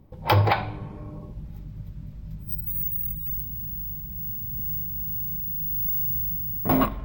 Television Switch High Ringing
Switching a TV set on. High ringing sound and other noises.
Recorded with Edirol R-1.
frequency, high, set, switched, noise, button, tv, static, television, switching, switch, ringing